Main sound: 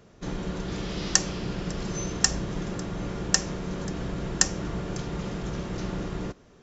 valve